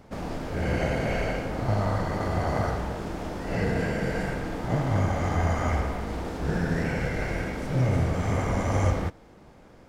Killer Breathing 2
Breathing, Creepy, Horror